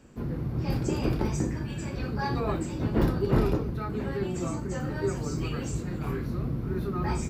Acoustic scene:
subway